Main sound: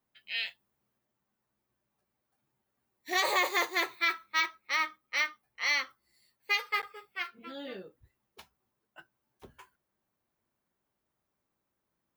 laughter